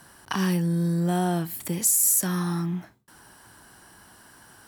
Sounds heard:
female speech and woman speaking, speech, human voice